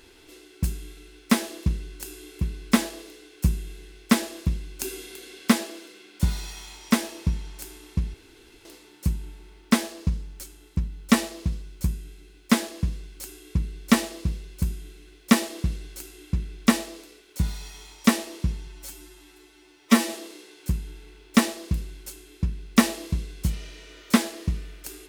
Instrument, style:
drum kit, rock